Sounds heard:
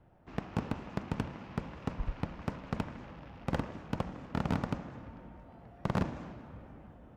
fireworks, explosion